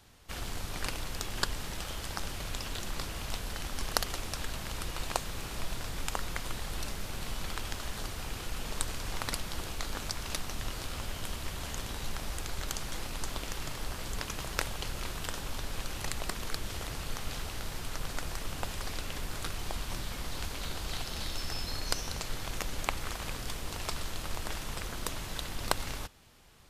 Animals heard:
Black-throated Green Warbler, Ovenbird